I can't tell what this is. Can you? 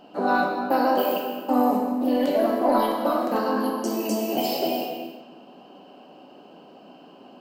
Vocal Chops, Female, with Harmony
Vocal Chops I sung and made for my new song. Loops twice, the second time with harmony. Female voice, heavily processed and auto-tuned. 115 bpm.
115-bpm, Autotune, Chops, Compressed, Female, Harmony, Melody, Pitch, Reverb, Tuned, Vocal, Voice, Vox